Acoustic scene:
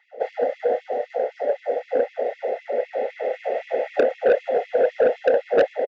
street